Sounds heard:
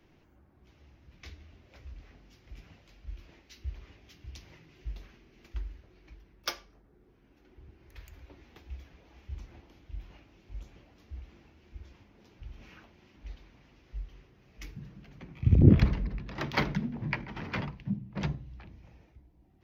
footsteps, light switch, window open close